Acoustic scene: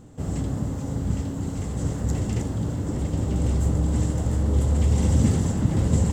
bus